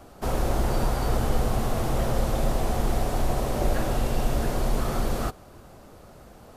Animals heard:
American Crow, Black-throated Green Warbler, Red-winged Blackbird